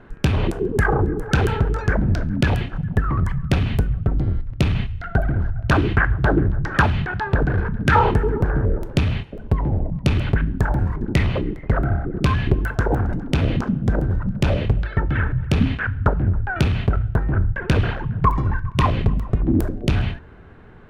wtfgroove cut
Trashy drumgroove - 31 bars at 110 Bpm with a deranged electronic sequencer created with Reaktor 5
beat, electronic, industrial, sequencer